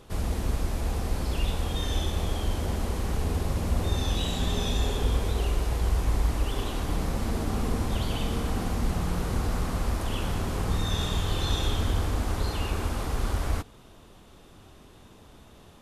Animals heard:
Blue Jay, Red-eyed Vireo